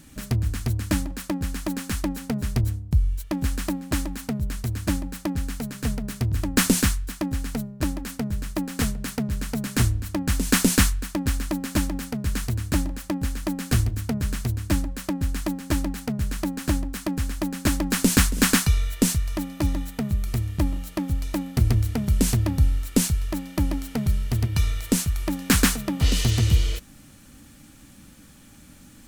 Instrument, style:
drum kit, latin